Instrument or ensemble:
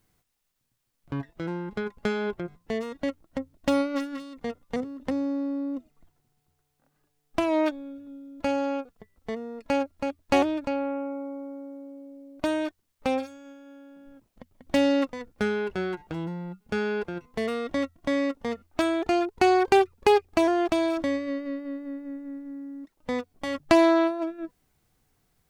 acoustic guitar